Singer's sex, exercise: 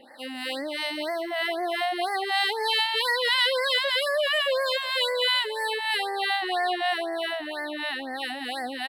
female, scales